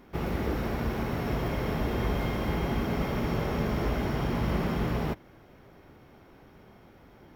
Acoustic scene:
subway station